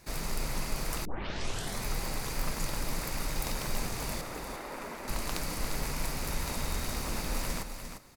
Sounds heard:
rain, water